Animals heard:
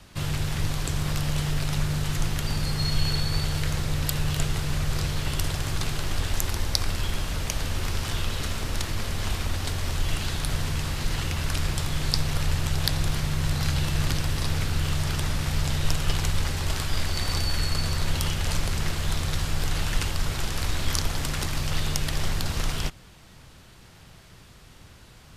Broad-winged Hawk, Red-eyed Vireo